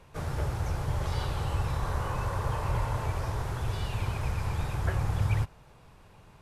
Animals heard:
American Robin, Gray Catbird